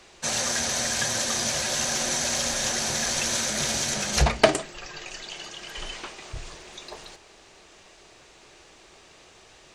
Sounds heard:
running water